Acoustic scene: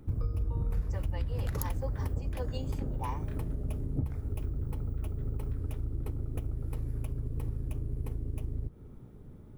car